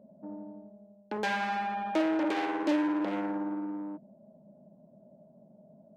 A melancholy synth loop that becomes filtered and distant.